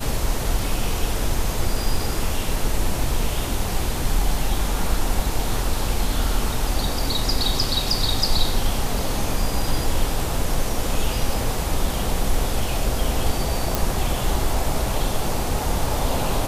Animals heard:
Black-throated Green Warbler, Brown Creeper, Ovenbird, Red-eyed Vireo